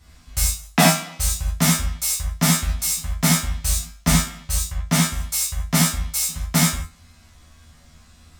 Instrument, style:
drum kit, rock